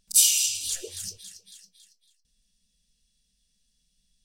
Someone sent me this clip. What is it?
magicShield block
Magic shield blcking an attack.
Dubbed and edited by me.
block, effect, magic, protection, shield, spell